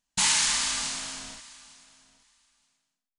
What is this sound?
swish crash, swish knocker, swish, swedish, svenska, metal, rock, crash, drums,
drumkit, drum-kit, drum percussive percussion